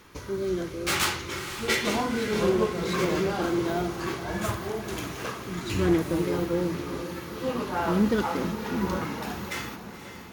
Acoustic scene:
restaurant